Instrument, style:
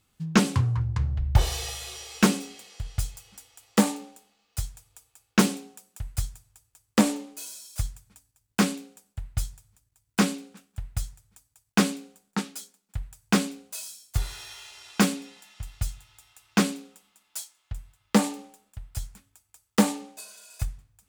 drum kit, rock